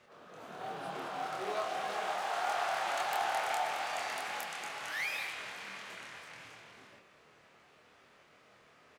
181106 crowd cheer applaud hall
Crowd Cheer Applaud with laugh in a very big hall
Applaud, Cheer, Crowd